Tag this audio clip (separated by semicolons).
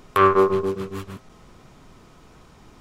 boing; boingy; harp